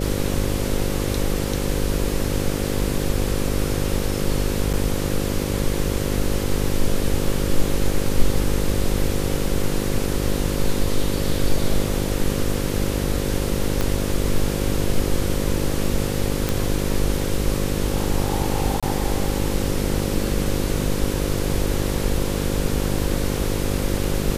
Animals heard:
Black-throated Green Warbler, Hairy Woodpecker, Ovenbird